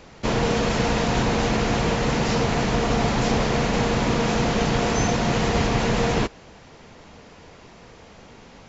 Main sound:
fan